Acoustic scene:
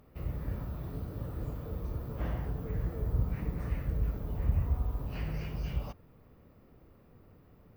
residential area